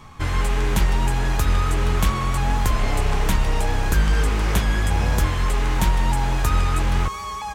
Free Weird Dark Spooky Music
loop, techno, atmosphere, ambient, haunted, loud, loops, spooky, club, rave, dark, trance, house, dance, sound, electronic, electro, music